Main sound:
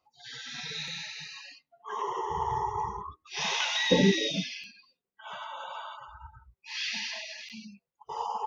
sigh